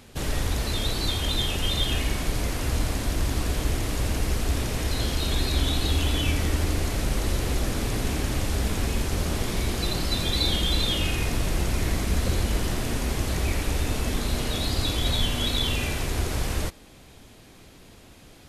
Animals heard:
Veery